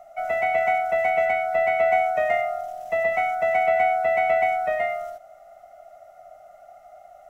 By using a frequency filter by setting its Oscillations in variable arrays on the piano preset - I was able to make most of these sounds. Also vocoding and feedbacks and feed throughs were happening. then they were altered in audacity.